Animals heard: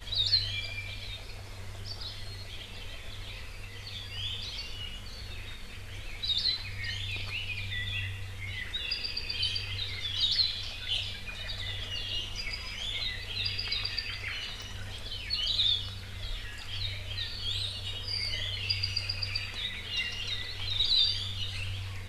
Apapane, Hawaii Akepa, Iiwi, Omao